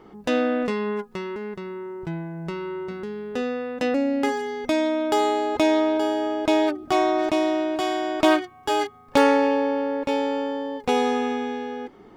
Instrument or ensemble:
acoustic guitar